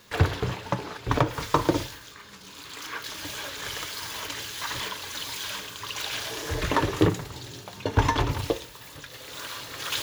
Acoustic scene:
kitchen